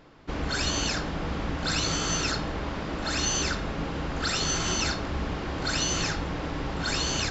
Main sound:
slide rail